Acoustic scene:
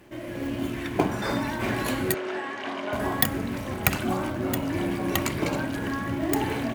restaurant